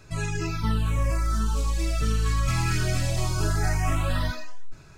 southern synth rap loop
Im more into making Northern HipHop Beats. Here is an old clip of what was an attempt to create southern rap.
loop, rap, hiphop, Synth, southern, music, keyboard